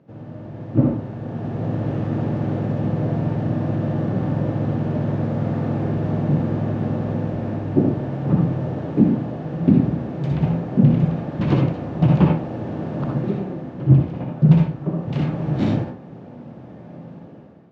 Indoor ambience at my house
homemade, indoor, field-recording, ambience